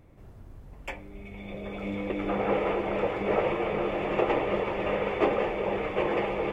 Washing Machine Washing cycle (contact mic)
Washing machine doing a washing cycle, recorded with a contact microphone.
mono, contact mic (JrF)